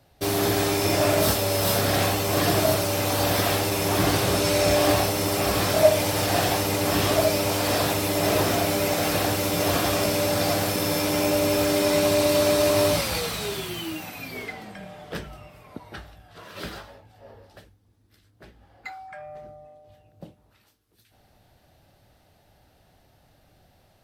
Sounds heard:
bell ringing, footsteps, vacuum cleaner